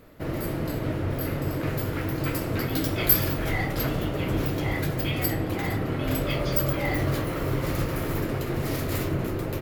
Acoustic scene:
elevator